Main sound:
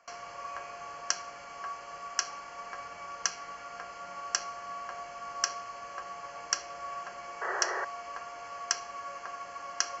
valve